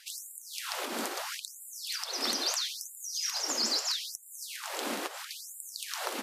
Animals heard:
Chestnut-sided Warbler